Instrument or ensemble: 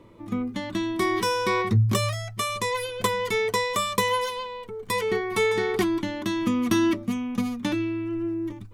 acoustic guitar